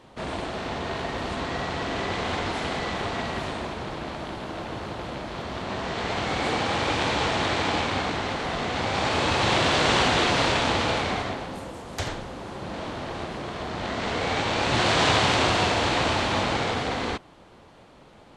Storm Caught in Lift Shaft
This is a field recording of a storm howling inside the lift shaft of a five storey building.